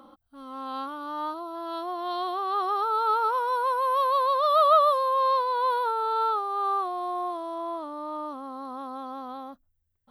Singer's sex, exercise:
female, scales